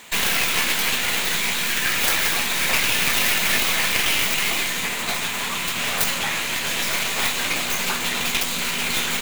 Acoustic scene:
restroom